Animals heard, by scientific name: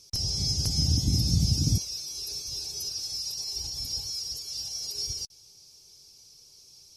Thopha saccata